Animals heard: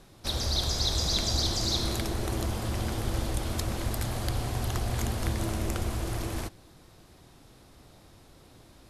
Ovenbird